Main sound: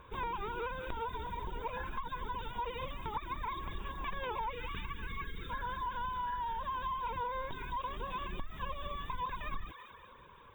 mosquito